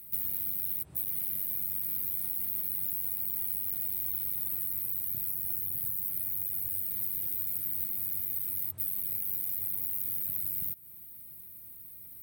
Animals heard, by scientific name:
Roeseliana roeselii